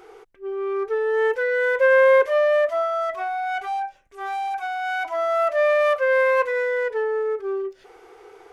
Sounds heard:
wind instrument and woodwind instrument, musical instrument, music